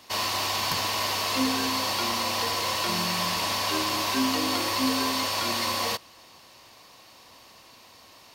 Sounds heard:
phone ringing, vacuum cleaner